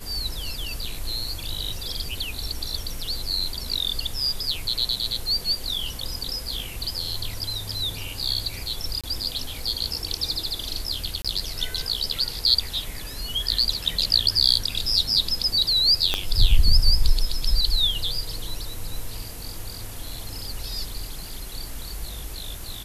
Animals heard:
Eurasian Skylark, Hawaii Amakihi